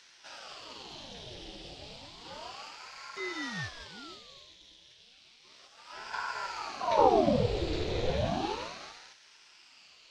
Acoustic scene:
elevator